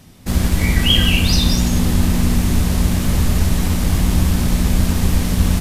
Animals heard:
Swainson's Thrush